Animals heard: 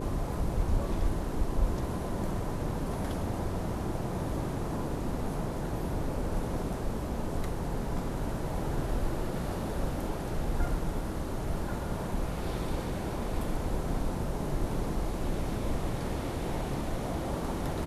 Canada Goose